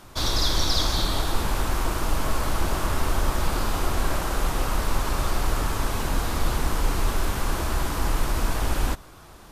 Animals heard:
Ovenbird, Red-eyed Vireo